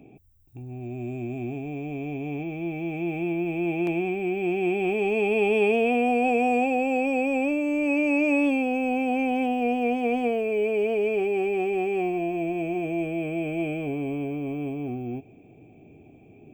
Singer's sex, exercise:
male, scales